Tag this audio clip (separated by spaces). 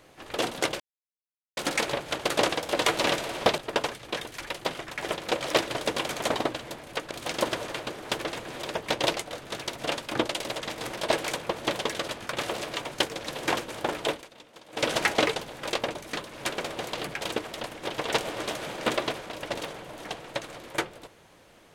recording field storm a during hail